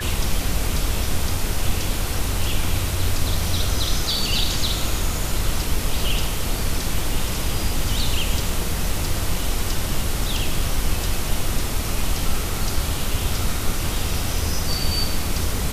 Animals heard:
Black-throated Green Warbler, Eastern Chipmunk, Ovenbird, Red-eyed Vireo, Unknown